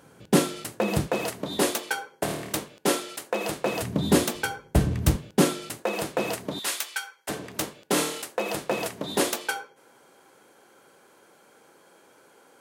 combination multi sample with vst slicex
beat, beats, breakbeat, breakbeats, drum, drum-loop, drumloop, drumloops, drums, hip, hiphop, hop, loop, loops, quantized, sample